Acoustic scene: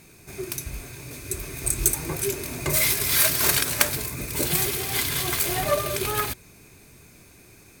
kitchen